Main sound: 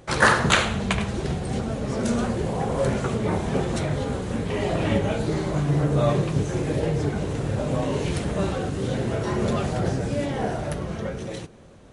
clapping